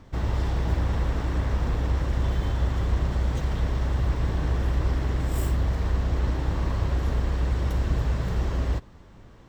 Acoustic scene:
street